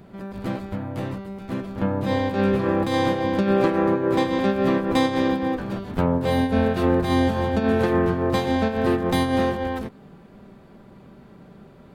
This is esey coutry music